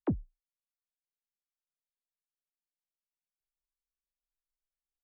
DSP ZipKick 01
So with that being said I'm going to be periodically adding sounds to my "Dream Sample Pack" so you can all hear the sounds I've been creating under my new nickname "Dream", thank you all for the downloads, its awesome to see how terrible my sound quality was and how much I've improved from that, enjoy these awesome synth sounds I've engineered, cheers. -Dream
Frequency, EQ, Frequency-Modulation, FM, Synthesizer, Deep, Sub, 808, Kick, Equalizing, Layering, Electronic, Hip-Hop